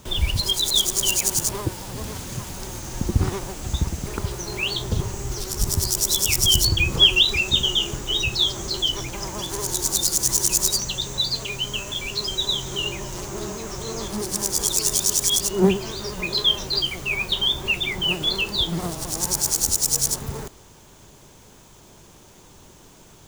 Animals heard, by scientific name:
Pseudochorthippus parallelus